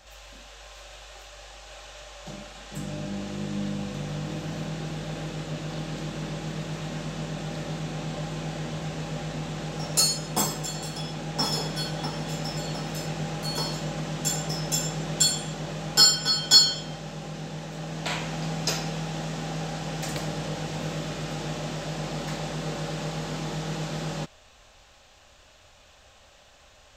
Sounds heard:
coffee machine, cutlery dishes, footsteps, microwave